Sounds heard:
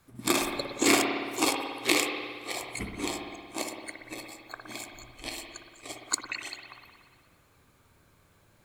chewing and mastication